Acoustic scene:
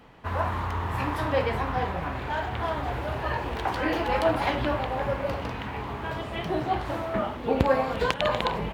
cafe